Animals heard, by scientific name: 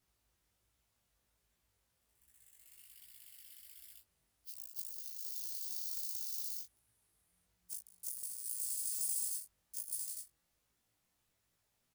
Chorthippus biguttulus